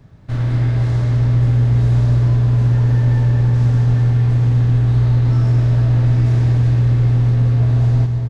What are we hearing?
Mall Corridor, Loud Hum
Quiet area in the mall, loud hum.
tone, room, shopping, center, mall, store, echo, ambience